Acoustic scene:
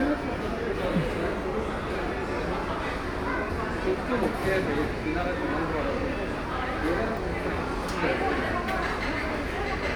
crowded indoor